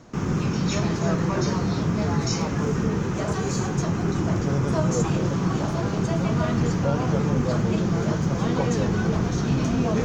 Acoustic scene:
subway